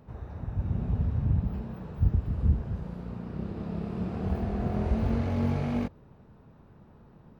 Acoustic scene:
street